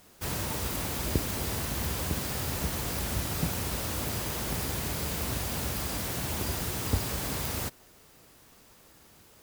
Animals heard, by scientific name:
Gryllus bimaculatus